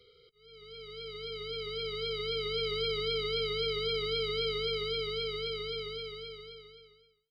guitar tremolo fade in-out
guitar, fade, tremolo, in-out